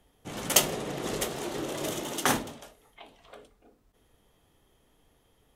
An old door sliding along a metal track, with clicking noises from the track and the gentle thump of the door reaching the end of the track, and then meeting the wall again at the other side.
sliding, track, metal, metal-track, old, door